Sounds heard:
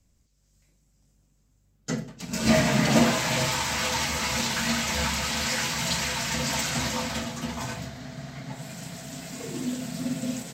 running water, toilet flushing